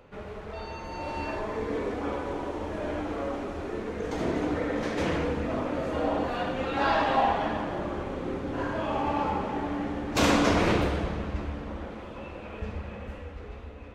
Dust ambiance prison
Inside a prison
ambiance, atmosphere, jail, prison